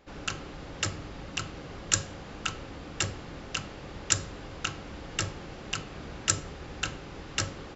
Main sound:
valve